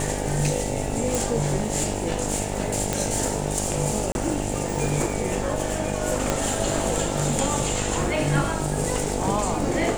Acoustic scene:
crowded indoor